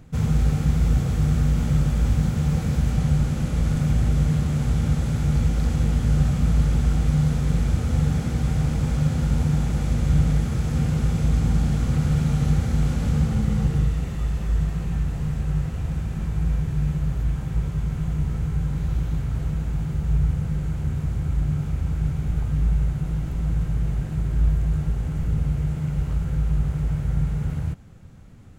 This is a Weishaupt WTC-35 Oil burner. It switches on, warms the boyler and switches off again. Enjoy!